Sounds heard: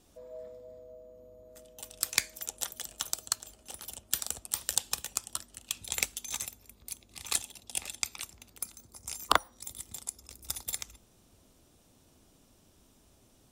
bell ringing, keychain